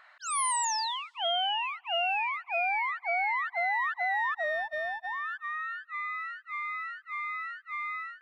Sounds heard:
animal